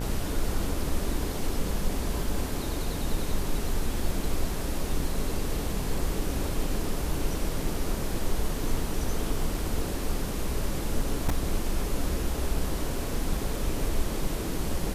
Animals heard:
Winter Wren